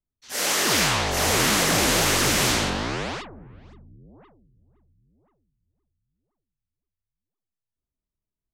Estlack pneumatic crazflang 1
pneumatic high-speed drill, with crazy settings on flanger
hydraulic, machine, machinery, mech, pneumatic, robot